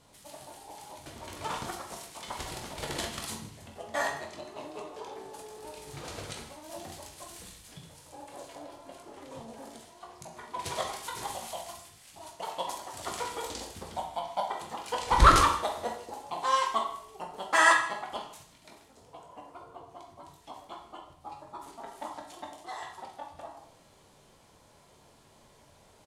Chickens in the coop, morning
Entering a chicken coop at 6:30 in the morning. The chickens are just waking up and getting ready to be let outside. They cluck and coo and flutter around. A cockerel crows. The recording begins with the sound of the door opening and footsteps in the straw.